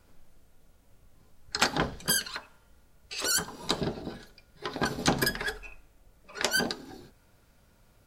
door wood interior solid open close with bolt
bolt, close, door, interior, open, solid, wood